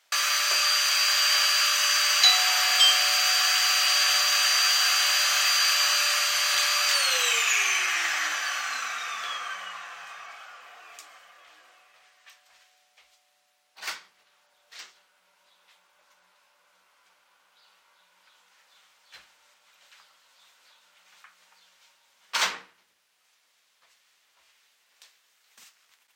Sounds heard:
bell ringing, door open close, footsteps, vacuum cleaner